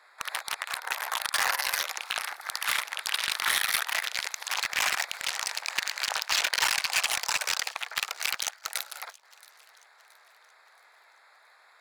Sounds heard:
tearing